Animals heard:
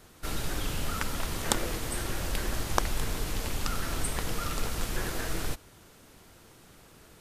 American Crow